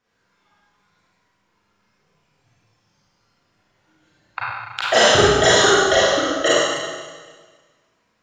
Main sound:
cough